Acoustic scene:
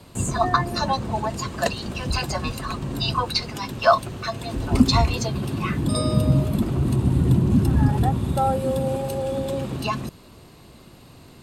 car